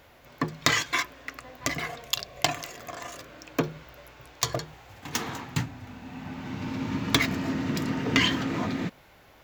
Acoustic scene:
kitchen